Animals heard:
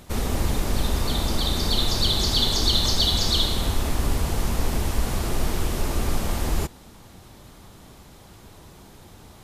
Ovenbird